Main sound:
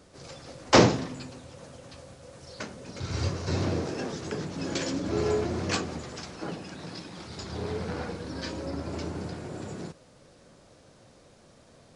car